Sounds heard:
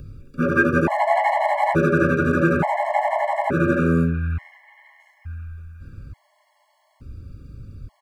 bowed string instrument, musical instrument, music